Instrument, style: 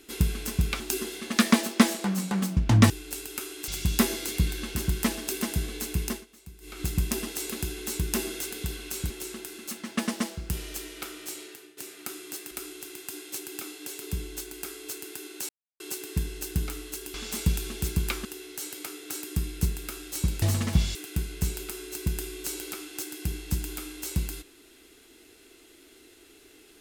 drum kit, jazz